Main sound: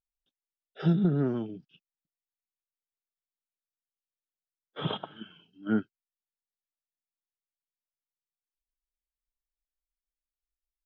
sigh